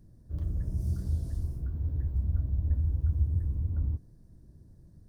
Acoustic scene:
car